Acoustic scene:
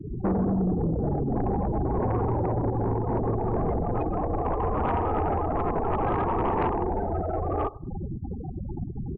street